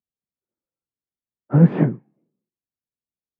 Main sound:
sneeze